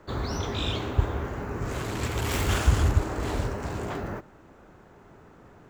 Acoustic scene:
park